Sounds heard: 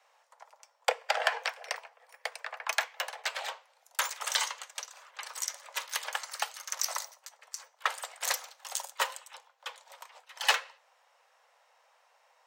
door open close, keychain